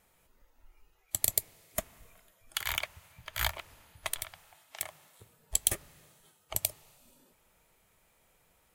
Mouse Clicks & Scrolls
Logitech 3-button mouse being clicked, double-clicked, and the scroll wheel is used. Recorded with Zoom h4n in stereo
clicks, zoom-h4n